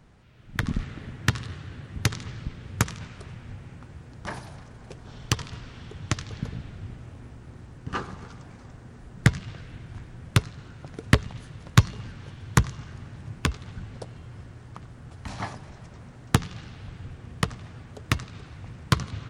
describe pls
Sitting in a gym and recording a basketball practice. No crowd, so primarily just sounds of the ball and shoes.